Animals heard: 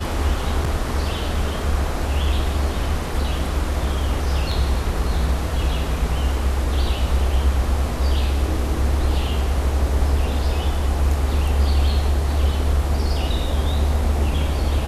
Red-eyed Vireo